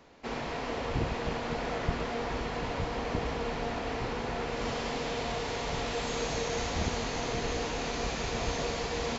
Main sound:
fan